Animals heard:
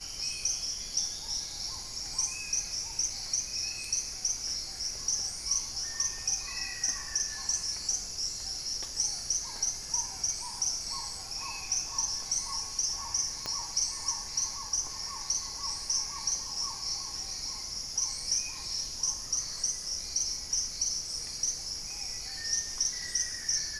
Black-faced Antthrush, Black-tailed Trogon, Dusky-throated Antshrike, Gray-fronted Dove, Hauxwell's Thrush, Little Tinamou, Paradise Tanager, Ruddy Pigeon, Spot-winged Antshrike, unidentified bird